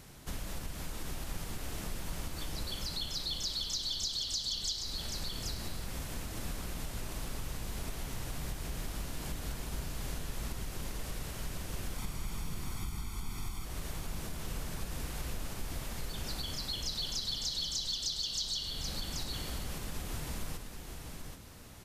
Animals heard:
Ovenbird